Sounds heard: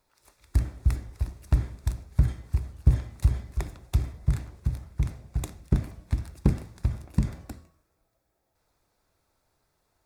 run